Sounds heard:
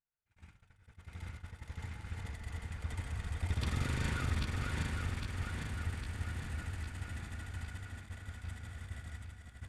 motor vehicle (road), vehicle